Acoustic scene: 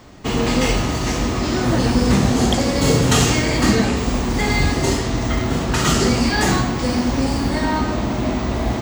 cafe